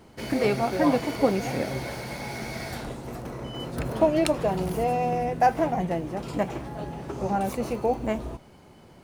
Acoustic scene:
cafe